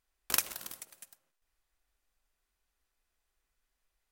Metal Cracking
Glitchy cracking metallic sounds, can be used as hi-hats or many other things ;).
cracking, cracks, electric, electrical, glitch, glitched, glitches, glitching, hi-hat, hi-hats, idm, iron, metal, metallic, noise, rhythm, ripped, ripping, rips, spark, sparking, sparks